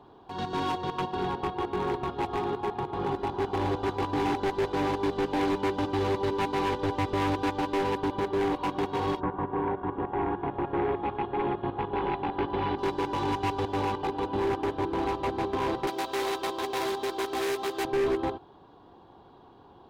history of old times in past final done on keyboard
historical, long-time-ago, space-times, Vikings, history, middle-ages, all-the-ages, old-times, WWII